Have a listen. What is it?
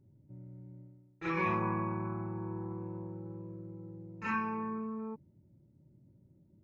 Atmospheric Ambient Fake Guitar Piece
melancholic, moody, melancholy, guitar, music, dark, atmospheric, piece, echo, ambient, mood, atmosphere, reverb